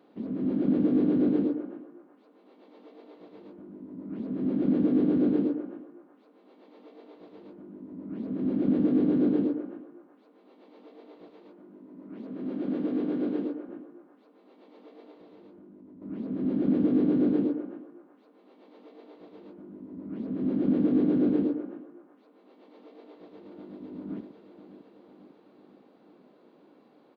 weird feedback loop
A weird ambient loop I made with echoes and feedback through a mixing desk.
ambient, feedback, drone, atmosphere, texture